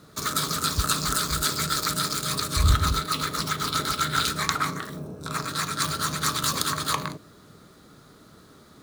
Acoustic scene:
restroom